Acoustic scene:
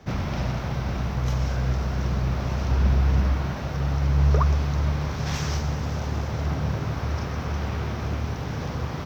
residential area